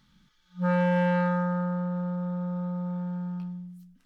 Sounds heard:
wind instrument and woodwind instrument, musical instrument, music